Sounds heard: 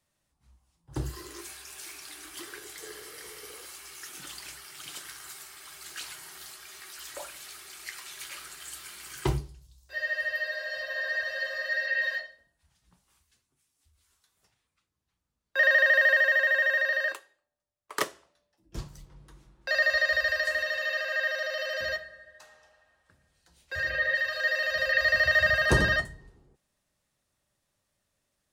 bell ringing, door open close, running water